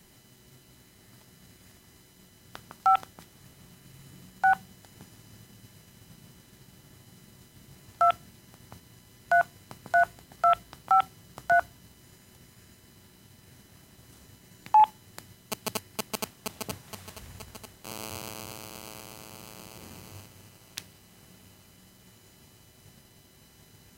teclas e interferencia celular
grabación de un celular, sus teclas e interferencia. recording a phone, your keys and interference.
keys, celular, interferencia, cellphone, teclas